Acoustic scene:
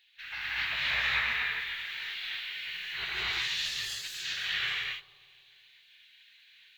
crowded indoor